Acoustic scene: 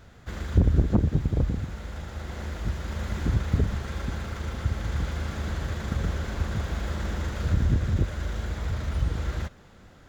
street